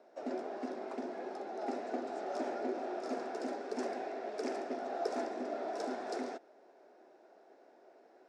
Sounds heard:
crowd, human group actions